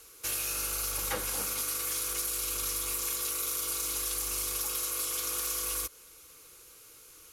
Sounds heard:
coffee machine, running water